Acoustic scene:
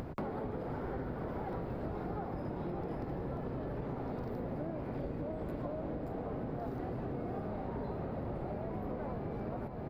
crowded indoor